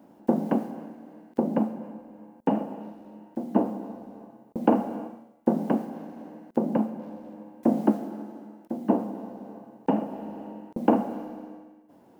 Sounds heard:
thump and thud